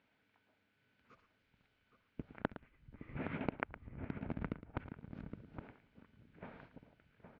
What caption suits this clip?
Making noises with textile. Recorded in XY-Stereo with Rode NT4 in Zoom H4.